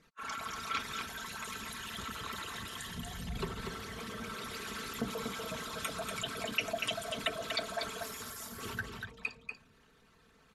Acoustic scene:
kitchen